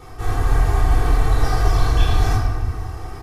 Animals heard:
American Goldfinch